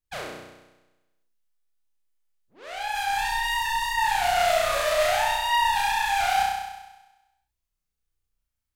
Just the output from an analog box circuit I played with for only half an hour or so to try to get the overall feeling of how it sounds when the dentist is drilling into your head. This one had a few more minutes of tweaking to the circuit, versus DentalDrill (the first uploaded variant). The grinding component is modulated by the depth of the tone dips, making it sound just a wee bit more like the real thing. NOT A REAL RECORDING. Why? Well, it was based on a discussion on the forum where no one seemed to be suggesting anything that filled the void.